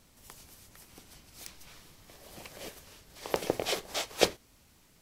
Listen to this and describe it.
lino 11d sneakers onoff
Putting sneakers on/off on linoleum. Recorded with a ZOOM H2 in a basement of a house, normalized with Audacity.